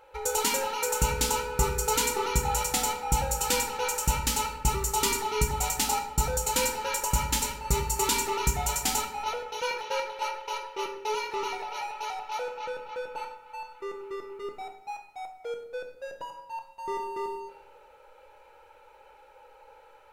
shiz mtton
quick jam on minilogue and tr606
chiptune, dance, electro, electronic, fun, girl, high, high-pitched, improv, loop, minilogue, music, pitched, pop, punk, rave, square, synth, tr606, vocal, vox, wave, weird